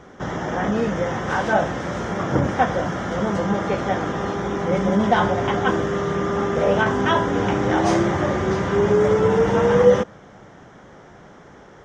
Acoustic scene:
subway